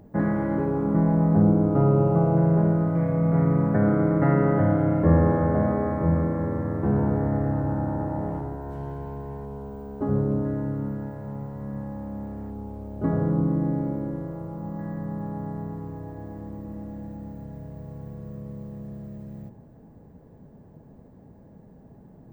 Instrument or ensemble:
solo piano